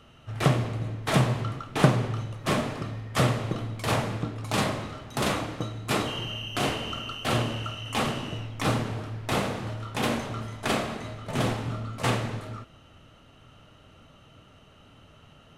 Street protest due to electrical power shutdown, Buenos Aires, Feb. 2015
batucada, gritos, protesta, Riot, street-protest